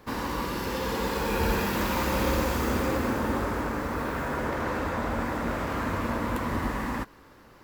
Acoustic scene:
street